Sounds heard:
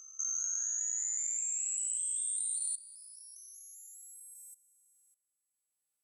wind chime, percussion, chime, bell, musical instrument, music